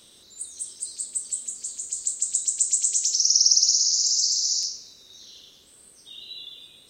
20080510 1117 Phylloscopus sibilatrix
This a recording of a Wood warbler (FR : Pouillot siffleur) (Phylloscopus sibilatrix) in a french forest (Forêt du Pinail in Vouneuil-sur-Vienne (Vienne, 86, France). Recorded with a parabolic microphone (Telinga) associated with the Olympus ls10 recorder. The file has been treated to increase the sound level and reduce the noise (very little).
phylloscopus, birdsong, forest, birdsongs, pylloscopus-sibilatrix, wood-warbler, warbler, birds